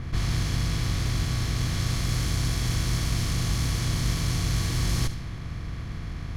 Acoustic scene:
restroom